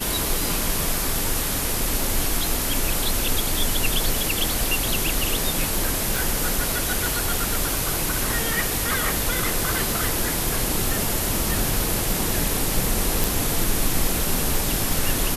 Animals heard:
Erckel's Francolin, House Finch